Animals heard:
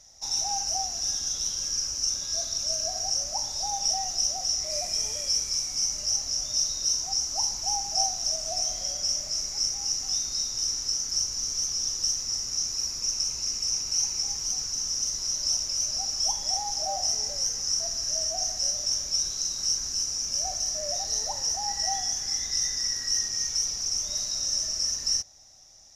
Black-faced Antthrush, Buff-throated Woodcreeper, Fasciated Antshrike, Piratic Flycatcher, Pygmy Antwren, Ruddy Pigeon, White-throated Woodpecker